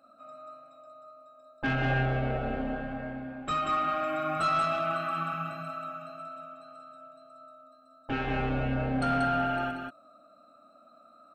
Suspense, Tension, Crescente
Som gravado no F.L Studio para cenas de suspense crescente.